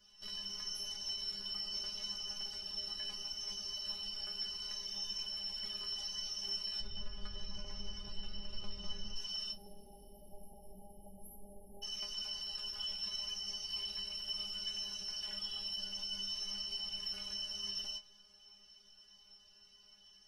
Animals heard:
White-eared Ground-Sparrow